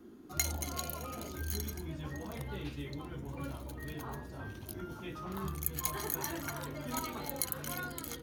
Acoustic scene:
crowded indoor